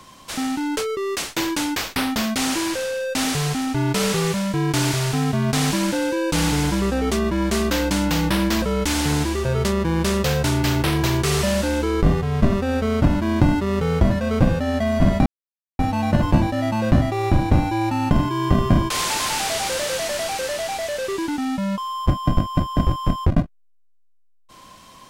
Pixel Song #14
Another piece of music. This time, I tried to actually have an ending, of sorts. Most of the time, I seem to create build up, or try to. But I haven't really focused on making an ending. Anyways, this is completely free, which means you can use it for any projects, or things that fit into that category.
short, pixel